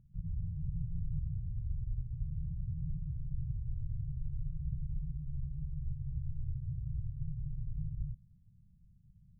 Coagula Science! 9 - Rumble!
Synthetic sound.
Made in Coagula.
startrek, epic, shaking, down, energy, fiction, noise, rumbling, sci-fi, rumble, shock, scifi, star, starwars, cinematic, ship, quake, starship, science, earthquake